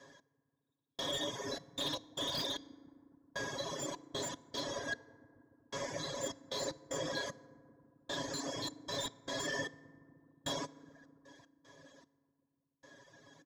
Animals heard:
Long-billed Woodcreeper